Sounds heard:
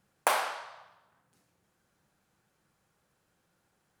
clapping, hands